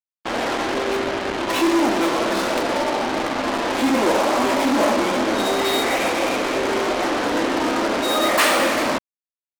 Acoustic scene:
subway station